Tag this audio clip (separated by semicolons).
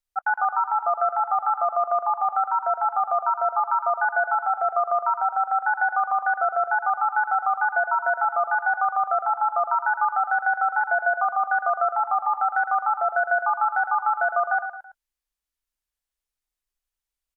code; dtmf; number; pi